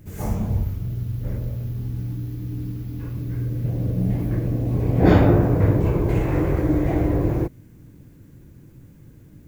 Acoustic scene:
elevator